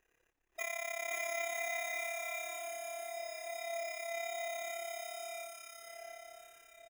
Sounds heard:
wind instrument and woodwind instrument, musical instrument, music